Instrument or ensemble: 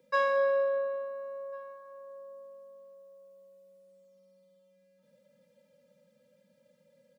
dan tranh